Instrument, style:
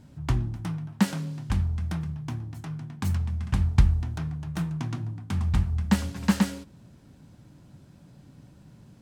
drum kit, rock